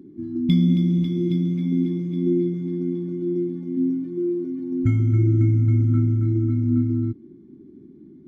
Uneasy Rest
A simple song built in Garage Band for my modded Minecraft Decimation Series. Used in the outro/endcards. If you use this song, please tell me in the comments, so I can check out what you have done with it.